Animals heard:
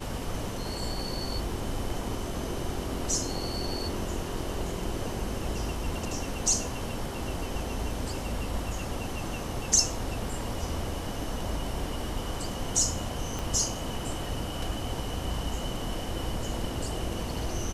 Rufous-capped Warbler